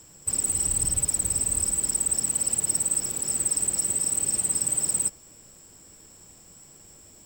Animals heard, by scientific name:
Gryllus pennsylvanicus